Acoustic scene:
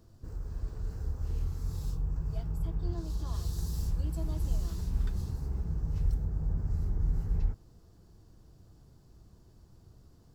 car